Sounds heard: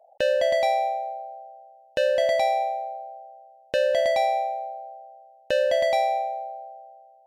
ringtone, keyboard (musical), musical instrument, music, telephone, alarm